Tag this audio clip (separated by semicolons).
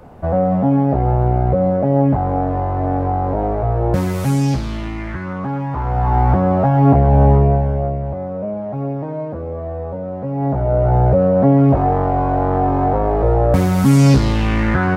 base; loop